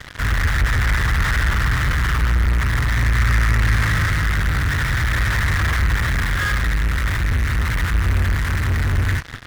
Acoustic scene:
street